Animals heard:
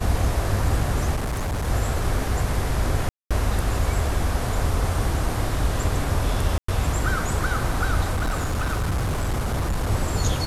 American Crow, Black-capped Chickadee, Blue Jay